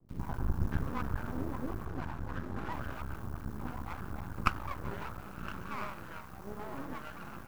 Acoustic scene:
park